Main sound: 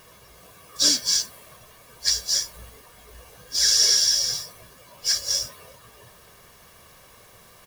sniff